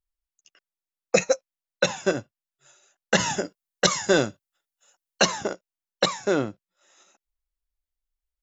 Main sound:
cough